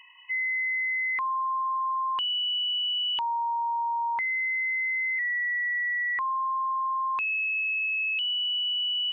tmp3jtgoi9 (Webdriver Torso)
9 random high-pitched sinewave tones generated in Audacity.